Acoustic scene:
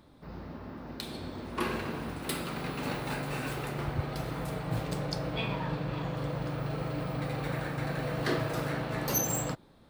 elevator